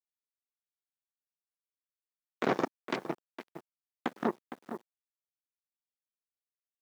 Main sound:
cough